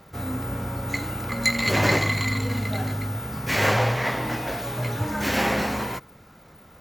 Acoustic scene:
cafe